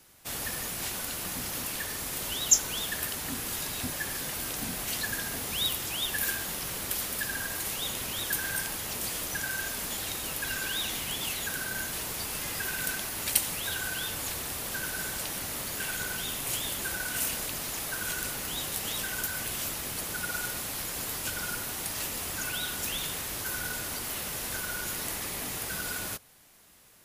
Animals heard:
Red-backed Scrub-Robin